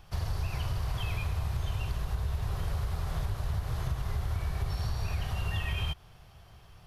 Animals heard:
American Robin, Wood Thrush